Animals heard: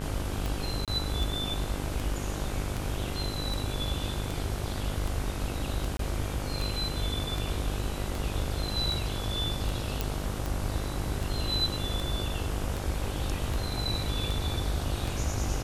Black-capped Chickadee